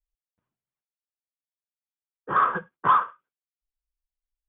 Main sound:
cough